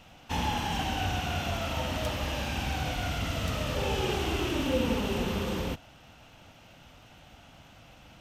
metro entering the station
metro train comes to station
..recorded with 2 Sennheiser MD 441 mics